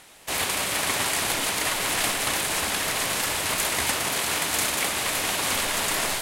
hail in turin
Hail from my balcony in Turin (Italy)
hailstorm, torino, hail